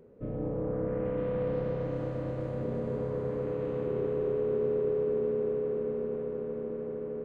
this sound is not a traditional drone. i made different tunes